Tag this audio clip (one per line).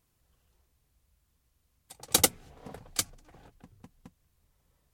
ebrake
handbrake
benz
vroom
dyno
car
dynamometer
engine
e-brake
mercedes
vehicle